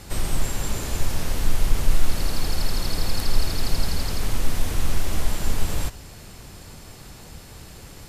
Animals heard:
Dark-eyed Junco, Golden-crowned Kinglet